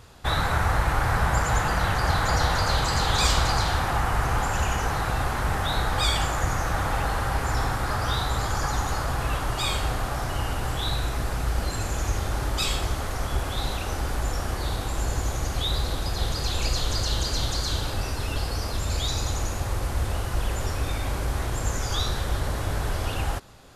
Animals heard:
Black-capped Chickadee, Eastern Towhee, Ovenbird, Red-eyed Vireo, Yellow-bellied Sapsucker